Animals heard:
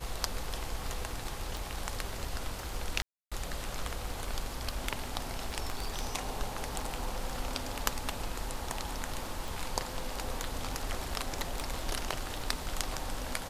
Black-throated Green Warbler